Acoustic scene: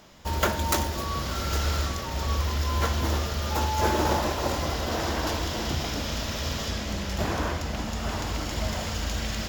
residential area